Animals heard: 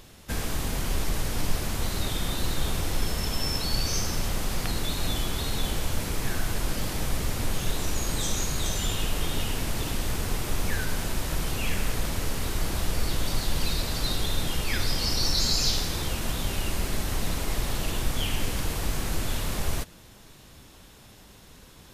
Black-throated Green Warbler, Blackburnian Warbler, Chestnut-sided Warbler, Ovenbird, Veery